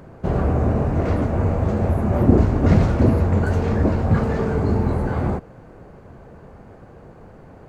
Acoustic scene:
bus